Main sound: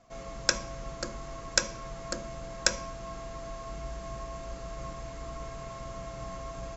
valve